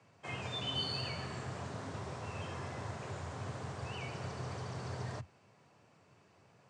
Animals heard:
American Robin, Wood Thrush, unidentified bird